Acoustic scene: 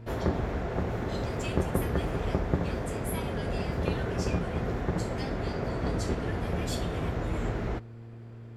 subway